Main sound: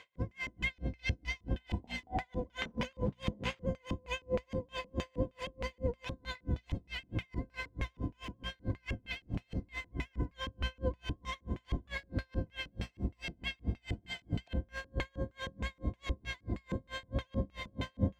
mosquito